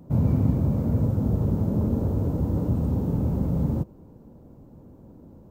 Slow-Jet-Flover
4 F-35 jets flying 1,000 feet above a suburb. The jets are moving at about 400mph. This was captured during Utah's Covid-19 statewide flyover.
Flight, Jets, Jet, stereo, Plane, F-35, Aircraft